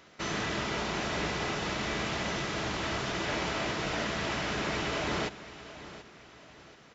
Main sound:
fan